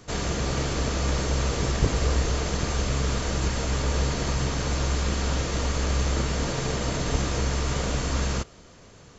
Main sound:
fan